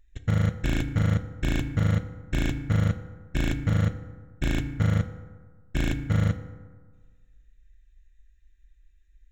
8 bit heart beat
Heart beat for game